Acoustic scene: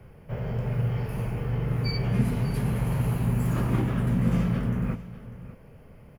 elevator